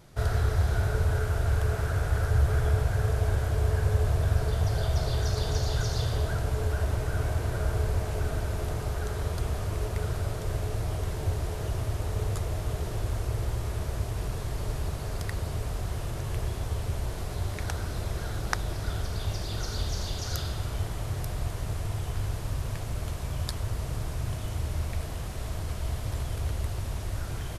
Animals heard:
American Crow, Ovenbird